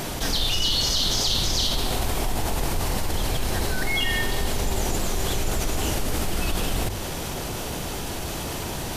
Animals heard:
Black-and-white Warbler, Ovenbird, Wood Thrush